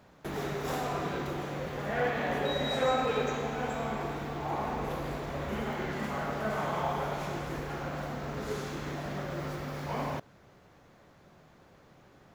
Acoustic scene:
subway station